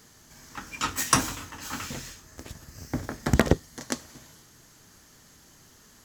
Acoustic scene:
kitchen